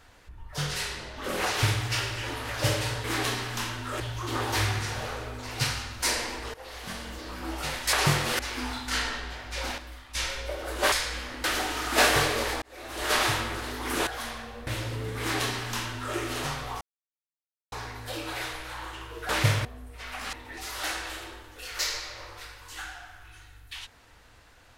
Recorded by H1 in the well (top)